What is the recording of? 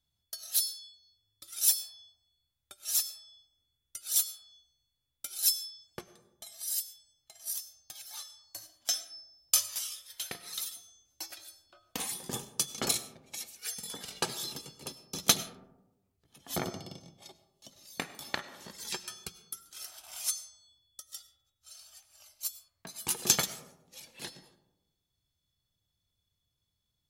Indoor Kitchen Knife Scrape Clang Zing Various
Kitchen knife sounds. Scraping, clanging, etc.